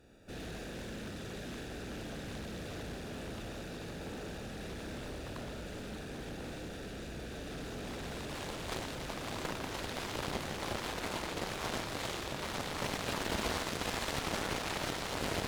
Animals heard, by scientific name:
Chlorocysta vitripennis